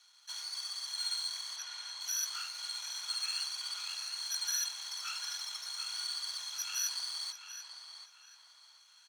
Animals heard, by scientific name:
Boana albomarginata, Scinax alter